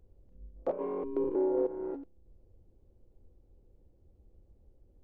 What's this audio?
A small tempo synced sample with harmonic noises, and a gentle infra bass sound.
harmonic, infra, synth, bass